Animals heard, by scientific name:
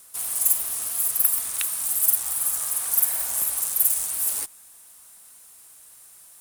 Pholidoptera griseoaptera